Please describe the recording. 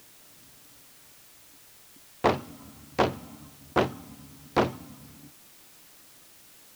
Desk Pound
Pounding a desk with my fist. Pretty Simple.
impact, heavy, pound, hit, desk, desk-pound, thump